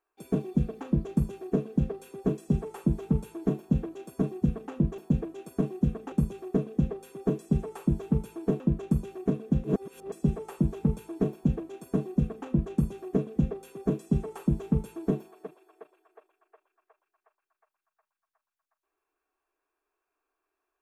A little Shoetbeat